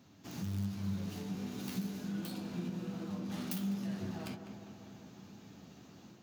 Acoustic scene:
restaurant